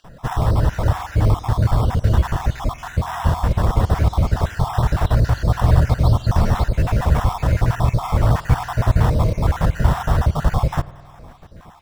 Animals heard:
Northern Cardinal, Ovenbird, Yellow Warbler